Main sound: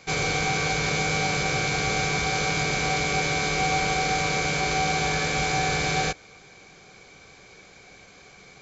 pump